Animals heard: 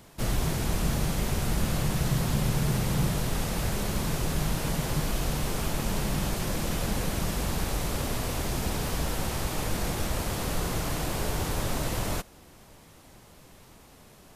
Golden-crowned Kinglet